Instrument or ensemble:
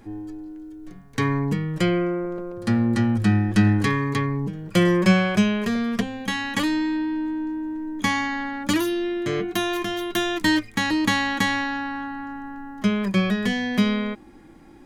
acoustic guitar